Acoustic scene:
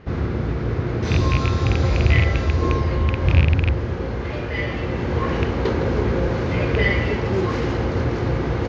subway